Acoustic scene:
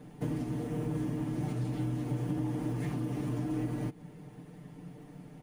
cafe